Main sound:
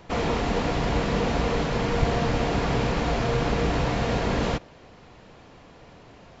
fan